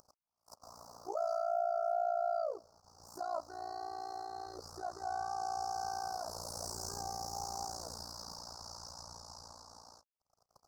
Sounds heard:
yell, shout, human voice